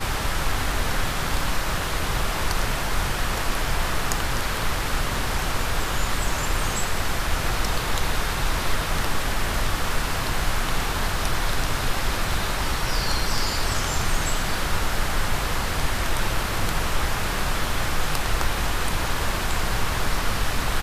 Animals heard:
Black-throated Blue Warbler, Blackburnian Warbler